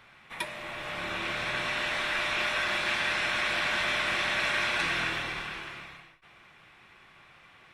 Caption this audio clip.
hand dryer 151110
15.11.2010: about 14.00. the Collegium Historicum building (groundfloor). inside the toilet. the sound of hands dryer.
Sw. Marcin street in the center of Poznan.
noise, machine, field-recording, poland, dryer, toilet, university, collegium-historicum, poznan